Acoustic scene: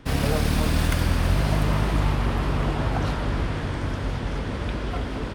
street